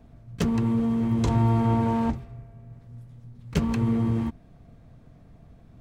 Tape Binder 2
Recording of a tape-binder.
field-recording, industrial, machine, tape-binder